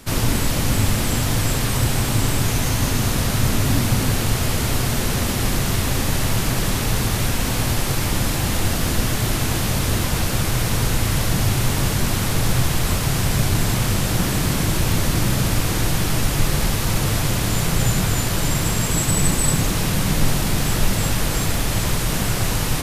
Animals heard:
Mountain Chickadee